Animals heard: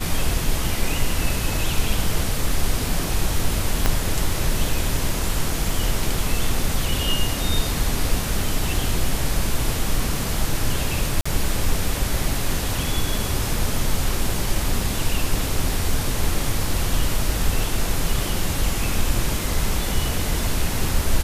American Robin, Hermit Thrush, Red-eyed Vireo